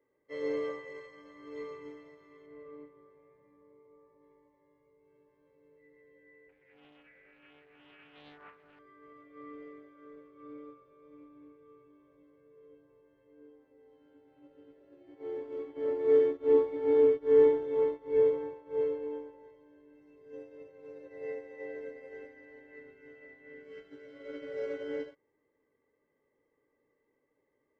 Mysterious Ambiance Music
Atmospheric mysterious ambiance track for many uses.
High quality - suitable for professional use.